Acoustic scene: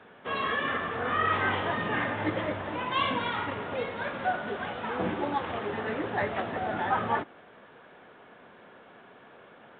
residential area